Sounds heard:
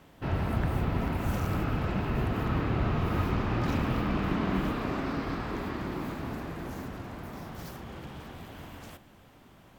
fixed-wing aircraft and airplane, aircraft, vehicle